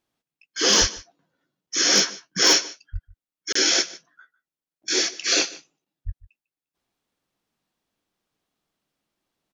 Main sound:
sniff